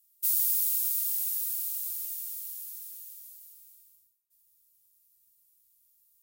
Vermona Hi Hat 6
From the Hi Hat Channel of the Vermona DRM 1 Analog Drum Synthesizer